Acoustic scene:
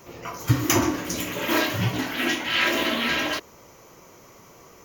restroom